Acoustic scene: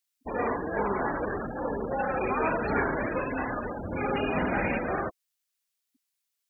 subway station